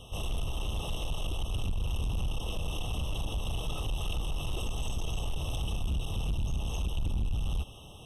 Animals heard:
American Crow, Black-capped Chickadee